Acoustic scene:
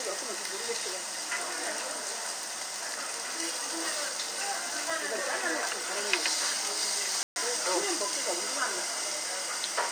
restaurant